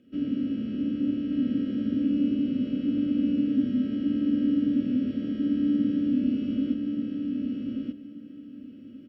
airplane-interior-volo-inflight medium
this bank contains some cabin recordings by a contact mic placed in different locations.
recorded by a DY piezo mic+ Zoom H2m